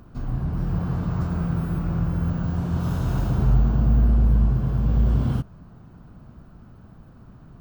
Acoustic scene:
bus